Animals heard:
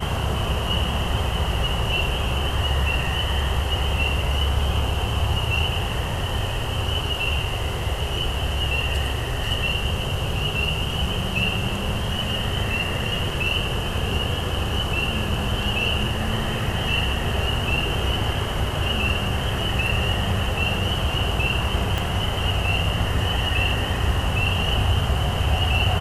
Canada Goose